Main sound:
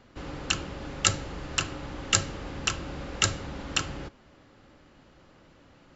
valve